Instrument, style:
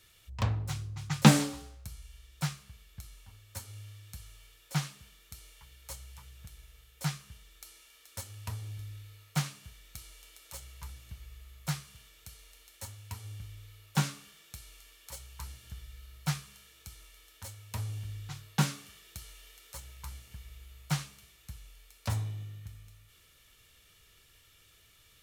drum kit, soul